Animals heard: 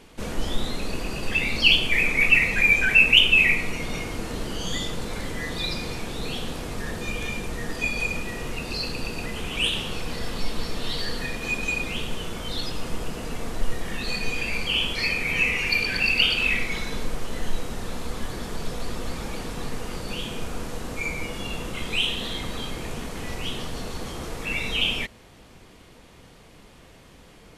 Apapane, Hawaii Amakihi, Iiwi, Red-billed Leiothrix